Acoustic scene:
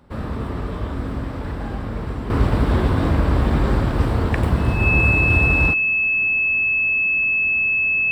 residential area